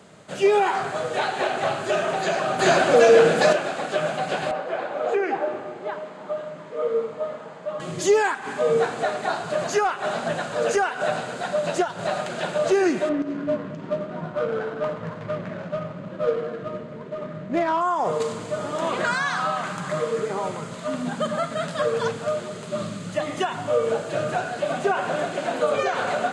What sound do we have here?
This is the result: Equalized, spatially widened, and noise floor'd.